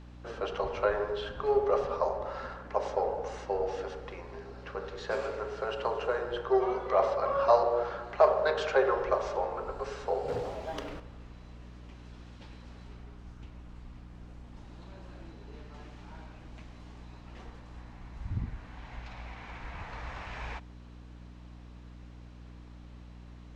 Doncaster station recording with passing HST and more.
rail, station, announcement, train, british, service, network, doncaster, hst, northern